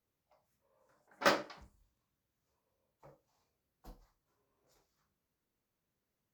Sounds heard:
door open close